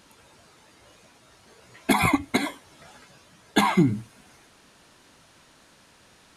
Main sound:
cough